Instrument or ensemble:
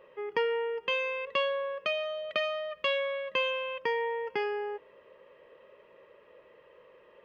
electric guitar